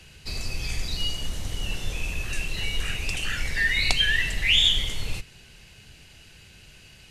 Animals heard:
Apapane, Chinese Hwamei